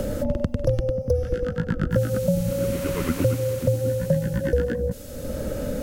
Jazz Voktebof Bells
remix, hmmm, loops, whatever, bells, clash, things, drums, retro